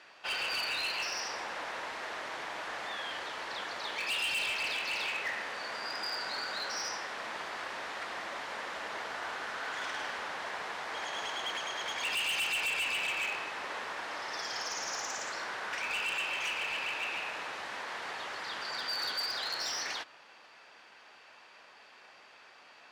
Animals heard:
American Robin, Black-throated Green Warbler, Blue Jay, Downy Woodpecker, Northern Parula, Ovenbird